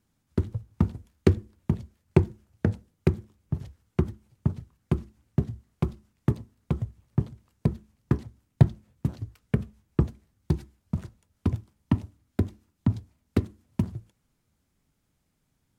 Footsteps Walking On Wooden Floor Fast Pace
Asphalt, Boots, Clothing, Concrete, Fabric, fast-pace, fast-speed, Floor, Foley, Footsteps, Hard-Floor, Hardwood-Floor, Heels, High-Heels, Man, Quiet, Running, Shoes, Sneakers, Staggering, Trainers, Trousers, Walk, Walking, Woman, Wood, Wooden, Wooden-Floor